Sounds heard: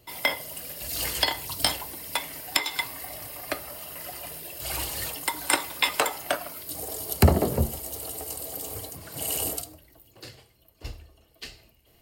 cutlery dishes, footsteps, running water